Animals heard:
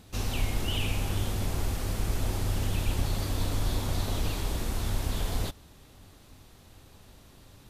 Chestnut-sided Warbler, Ovenbird, Red-eyed Vireo, Scarlet Tanager